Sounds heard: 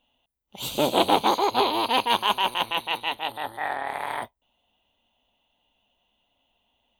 laughter, human voice